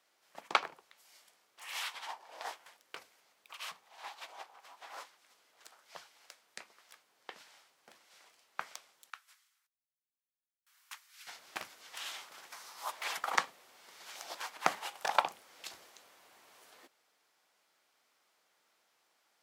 concrete 06d ballerinas onoff
Putting ballerinas on/off on concrete. Recorded with a ZOOM H2 in a basement of a house, normalized with Audacity.